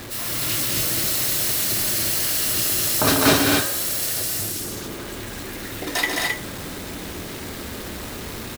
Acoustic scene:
kitchen